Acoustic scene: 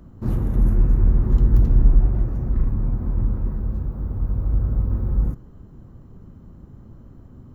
car